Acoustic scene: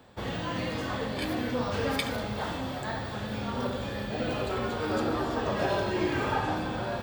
cafe